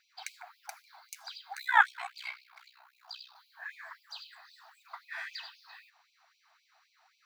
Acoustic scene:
park